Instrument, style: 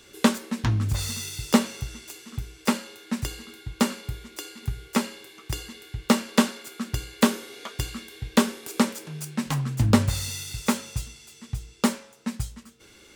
drum kit, rock